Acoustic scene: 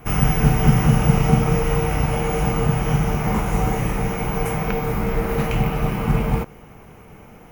elevator